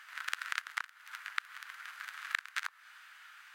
Short clicks, pops, and surface hiss all recorded from the same LP record.